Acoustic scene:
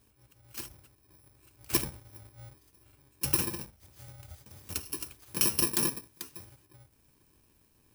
kitchen